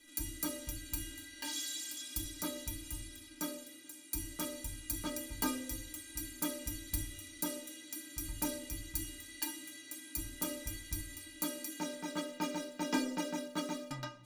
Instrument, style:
drum kit, rock